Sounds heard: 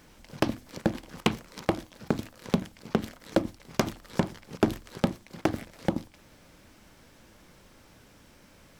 run